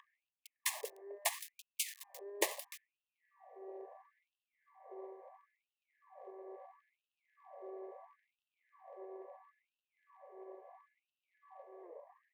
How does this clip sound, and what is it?
industrial nailgun 4shots fast extendedmotor
nail gun shooting 4 quick shots into open space, with motor left to idle.
click, gun, motor, nail, shooting, shot